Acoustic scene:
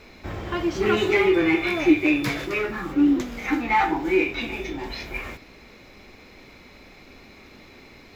elevator